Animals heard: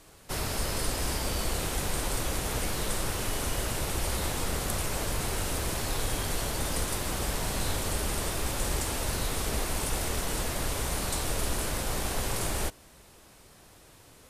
Orange-crowned Warbler